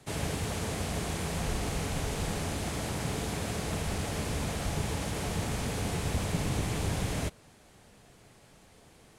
Some more nice thunderclaps from the same storm.
1:09 - Recorded July 1988 - Danbury CT - EV635 to Tascam Portastudio.
field-recording, thunder